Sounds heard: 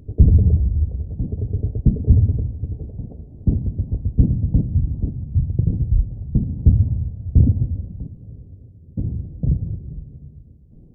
gunshot and gunfire, explosion